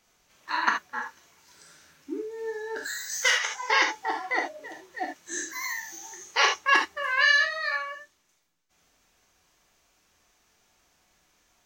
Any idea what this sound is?
Aukward smile
Awkward-smile bad-smile smile laughing-loud smiling fun audacity funny
audacity, Awkward-smile, bad-smile, fun, funny, laughing-loud, smile, smiling